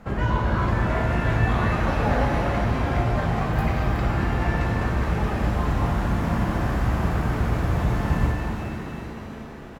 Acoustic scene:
subway station